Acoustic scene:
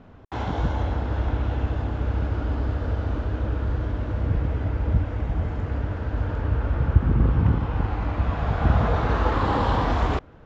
street